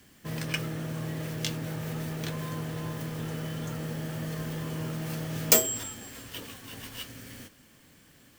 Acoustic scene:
kitchen